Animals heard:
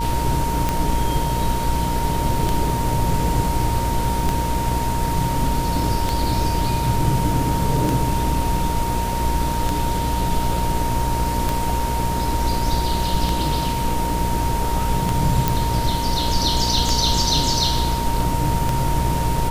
Common Yellowthroat, Hermit Thrush, Northern Waterthrush, Ovenbird